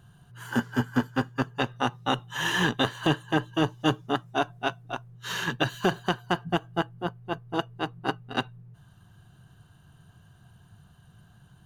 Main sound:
laughter